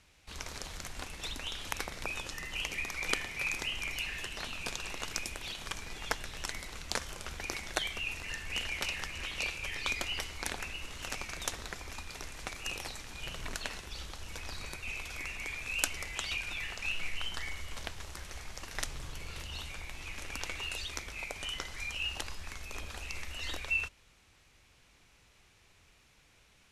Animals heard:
Hawaii Amakihi, Red-billed Leiothrix